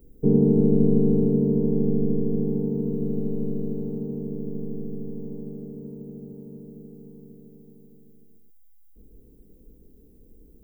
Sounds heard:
piano, keyboard (musical), musical instrument, music